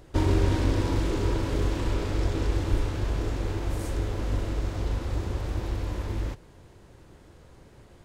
tractor Case II CX90 exterior driving and passby fast close perspective stereo M10
This sound effect was recorded with high quality sound equipment and comes from a sound library called Tractor Case II CX90 which is pack of 34 high quality audio files with a total length of 39 minutes. In this library you'll find various engine sounds recorded onboard and from exterior perspectives, along with foley and other sound effects.
auto, automobile, by, car, city, close, diesel, doppler, exterior, fast, heavy, machine, machinery, mobile, pass, passby, road, slow, tractor, traffic, truck, vehicle